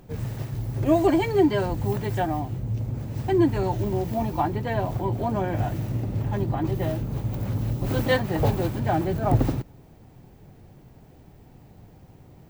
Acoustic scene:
car